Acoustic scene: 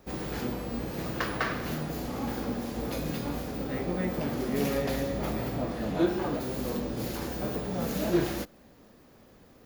cafe